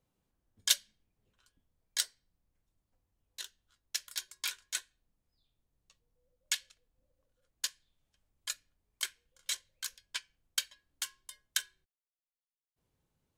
Metal pieces colliding with each other: a slight clang, metal on metal. Light impact,. Recorded with Zoom H4n recorder on an afternoon in Centurion South Africa, and was recorded as part of a Sound Design project for College. Two metal brackets were used to create the sound